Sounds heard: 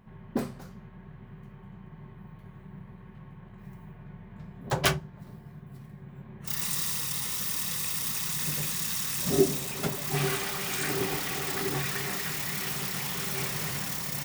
door open close, light switch, running water, toilet flushing